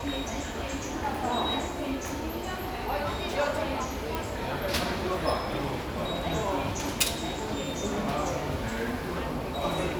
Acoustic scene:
subway station